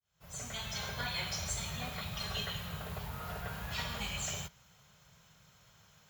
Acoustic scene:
subway station